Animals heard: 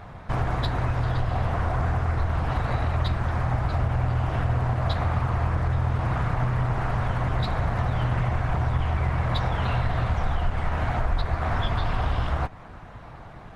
Northern Cardinal, Red-winged Blackbird